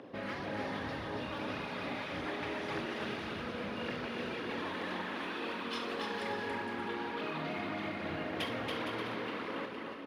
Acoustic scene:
crowded indoor